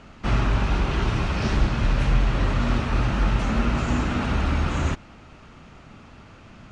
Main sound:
bicycle